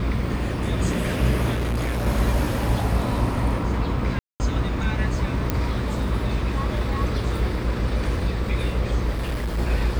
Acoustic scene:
street